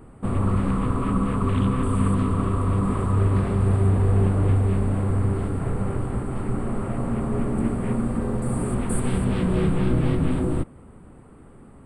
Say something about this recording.
Jungle night dark voices atmo